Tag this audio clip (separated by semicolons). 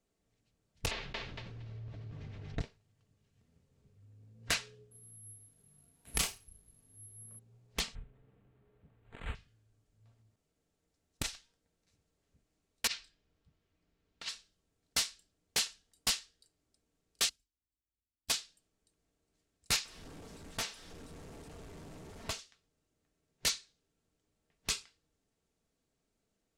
slap; mug; hurt; belt; whip; flogging; flog; beating; punch; beat; fight; attack